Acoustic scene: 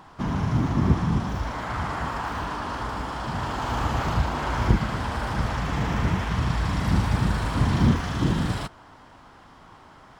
street